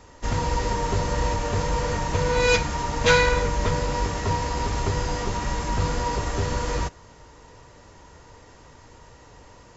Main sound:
slide rail